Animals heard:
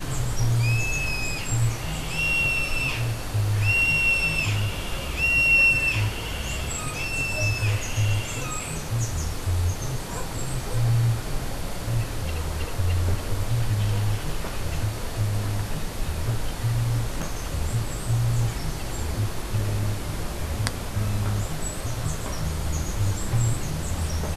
Andean Emerald, Yellow-headed Caracara